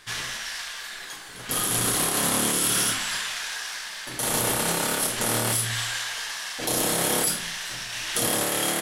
Plumber with jackhammer 3
Plumber with jackhammer breaks through the wall full of tiles
Recorded in the room with zoom H1n
wall, man-at-work, construction, shatter, plumber, Jackhammer, break, demolish, demolition